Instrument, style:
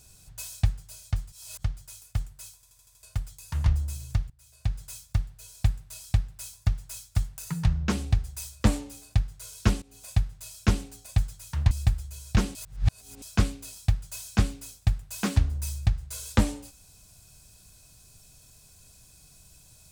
drum kit, dance